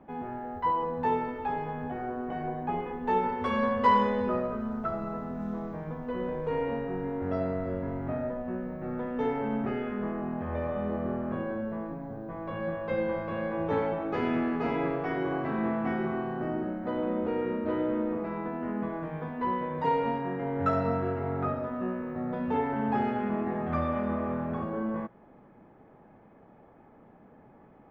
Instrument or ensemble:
solo piano